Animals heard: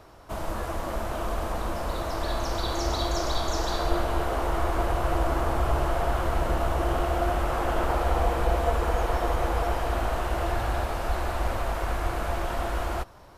American Crow, Brown Creeper, Ovenbird